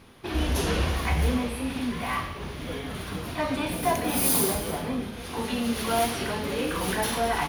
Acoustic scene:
restaurant